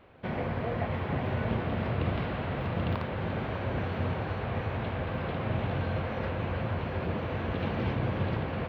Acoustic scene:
bus